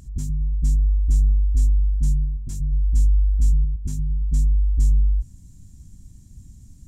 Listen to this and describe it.
Troy's 808 tape kick and hi hat
808 tape saturated kick and clean hi hat. 808 tape samples mixed by Troy on Virtual DJ 8.